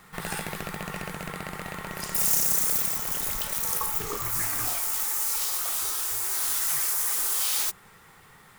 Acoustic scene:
restroom